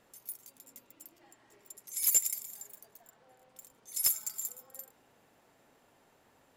keys jingle
Large about of keys on a key ring being shaken
keys, narrative, sound